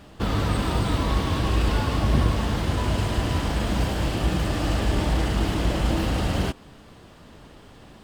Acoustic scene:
street